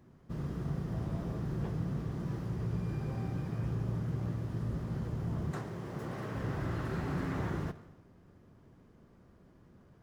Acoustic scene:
subway